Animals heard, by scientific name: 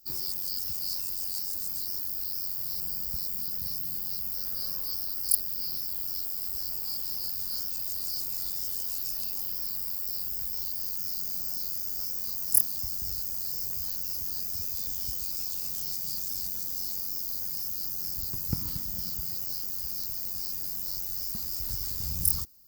Decticus verrucivorus